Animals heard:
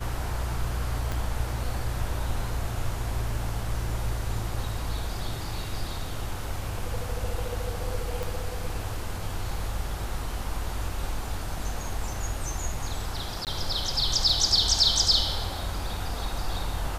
Blackburnian Warbler, Eastern Wood pewee, Ovenbird